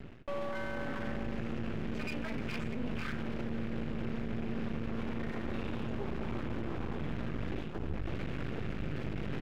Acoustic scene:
subway